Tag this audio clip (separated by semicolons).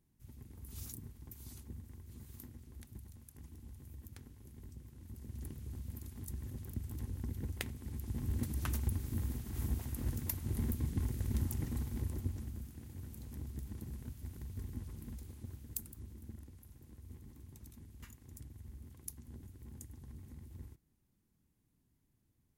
atmospheric; door; fire; wood